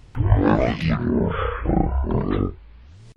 demonic spell
snarl growl monster noise demon demonic scary eerie alien
alien, demon, demonic, eerie, growl, monster, noise, scary, snarl